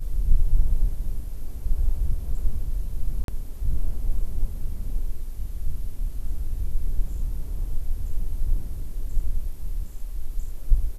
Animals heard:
White-crowned Sparrow